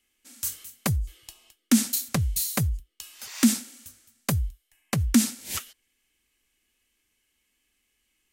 140 dubstep loop 7
Genre: Dubstep drum loop Tempo: 140 BPM Made in Reason Enjoy !
140, quality, kick, snare